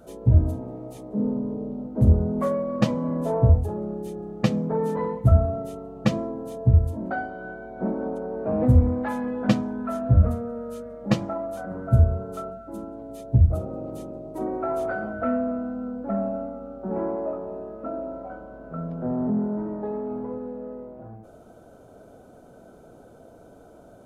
I just need to close my eyes (without voice)
chill, chill-hop, chillhop, fi, hop, jazz, jazz-hop, jazzhop, lo, lo-fi, lofi